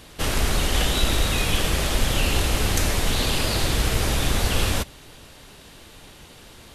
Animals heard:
Eastern Wood-Pewee, unidentified bird